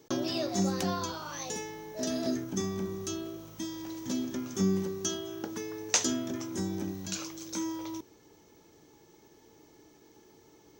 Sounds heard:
acoustic guitar, human voice, guitar, plucked string instrument, musical instrument, music